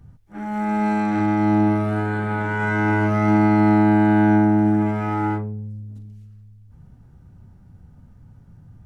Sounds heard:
bowed string instrument, musical instrument, music